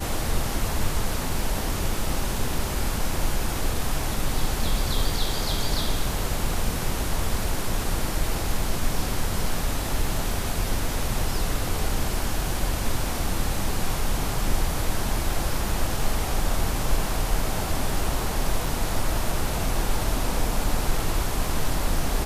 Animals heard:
Ovenbird